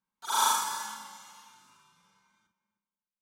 Alien Effect
Umbrella sound reversed, sped up and then slowed down again.